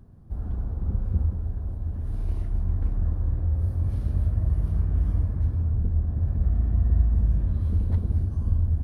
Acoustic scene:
car